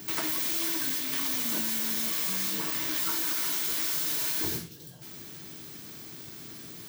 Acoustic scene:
restroom